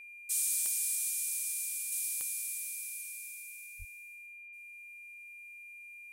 Vermona Hi Hat 12
From the Hi Hat Channel of the Vermona DRM 1 Analog Drum Synthesizer
Analog, DRM, Drum, Sample, Synth